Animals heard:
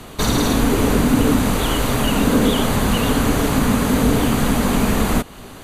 MacGillivray's Warbler, Western Tanager